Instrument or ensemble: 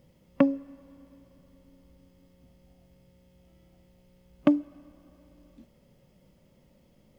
electric guitar